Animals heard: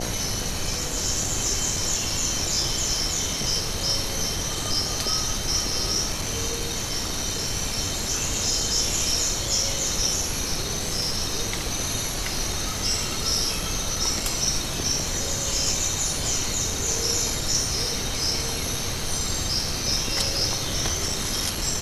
Amazonian Motmot, Undulated Tinamou, White-winged Becard